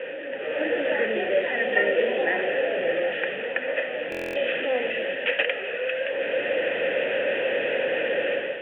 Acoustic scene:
restaurant